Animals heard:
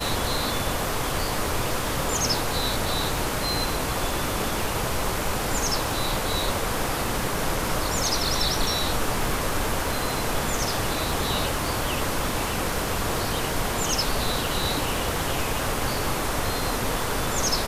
Dusky Flycatcher, MacGillivray's Warbler, Mountain Chickadee, Western Tanager